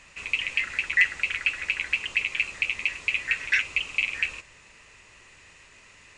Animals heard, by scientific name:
Boana bischoffi, Sphaenorhynchus surdus